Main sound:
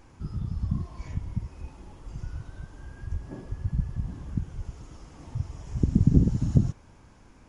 bell